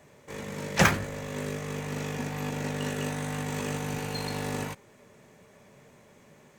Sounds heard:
coffee machine, cutlery dishes, wardrobe drawer open close